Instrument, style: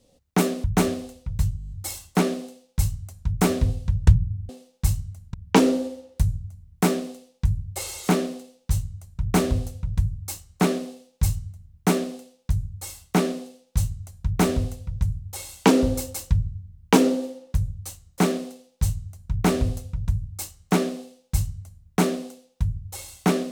drum kit, funk